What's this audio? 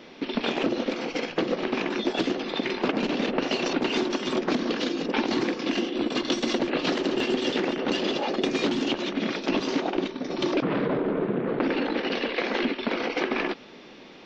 Breaking done with parts taken from broken radios and other electronics, c-casette recording from 1985, explosion at end, done with aforementioned breaking and by using thunder sound as a explosion. Used audacity noise removal to remove noise.
artificial, breaking, smashing